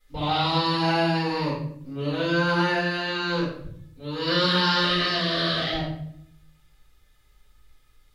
This is a recording of my friend who can make an incredible Llama/Sheep/Goat sound